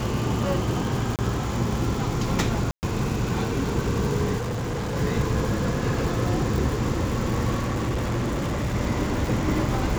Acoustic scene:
subway